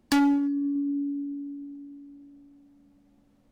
A single note from a thumb piano with a large wooden resonator.